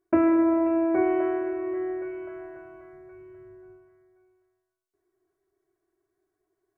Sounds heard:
piano, keyboard (musical), musical instrument, music